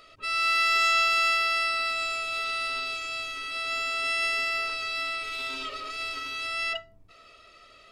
overall quality of single note - violin - E5
Part of the Good-sounds dataset of monophonic instrumental sounds.
instrument::violin
note::E
octave::5
midi note::64
good-sounds-id::2457
Intentionally played as an example of bad-timbre-errors
neumann-U87, good-sounds, multisample, violin, single-note, E5